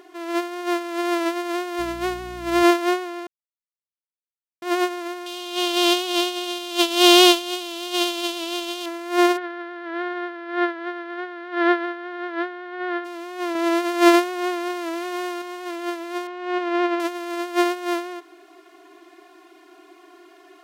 A quick simulation of a mosquito flying around I did in puredata (I couldn't find a suitable recording so tried making it )
Link to the pd patch:
bug, buzzing, fly, insect, mosquito, puredata, sound-fx, synth